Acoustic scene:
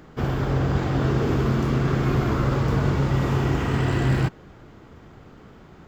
street